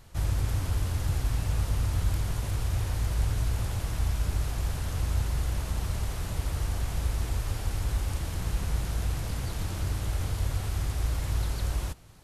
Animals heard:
American Goldfinch